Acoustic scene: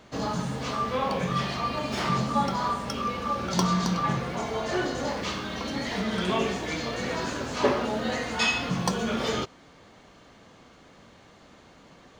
cafe